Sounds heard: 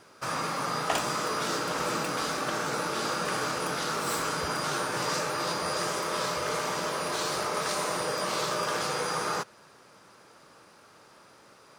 vacuum cleaner